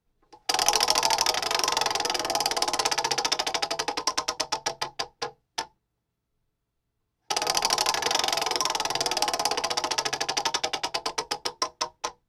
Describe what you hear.
the sound of a prize wheel spinning
spokes, wheel